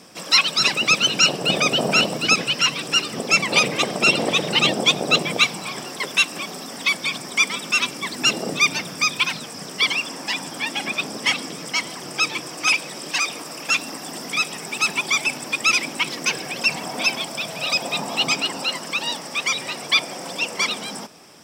several species of birds wading in a shallow swamp, at Dehesa de Abajo (Puebla del Río, Sevilla), some wind noise. Sennheiser ME 62 > MD
waterfowl, nature, marshes, birds, summer, ambiance, donana